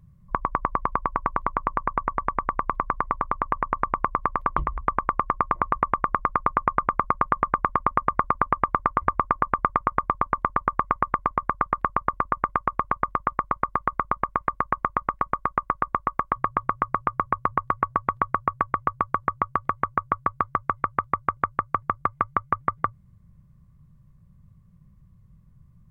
Underwater contact-mic recording of bubbles coming out of my son's toy fishing pole in the bathtub